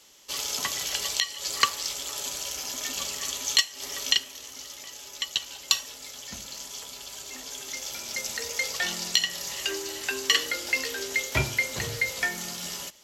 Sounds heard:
cutlery dishes, phone ringing, running water